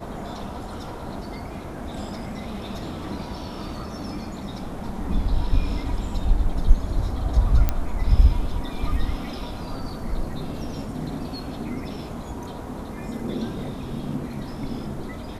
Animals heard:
Canada Goose, Red-winged Blackbird, unidentified bird